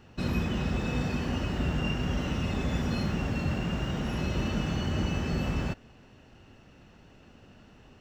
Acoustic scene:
subway